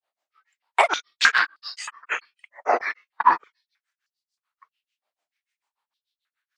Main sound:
throat clearing